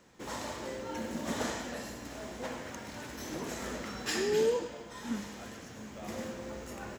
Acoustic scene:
restaurant